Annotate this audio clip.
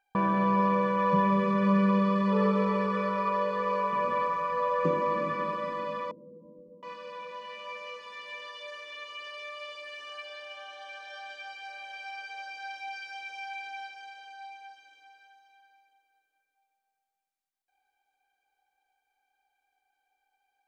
Relaxing Short Music
Peaceful calming short background music.
Trivia: Originally composed for demo tapes for a British short film.
calming, soundscape, hifi, ambient, ambiance, music, relax, short, peace, ambience, background, atmosphere, calm, strings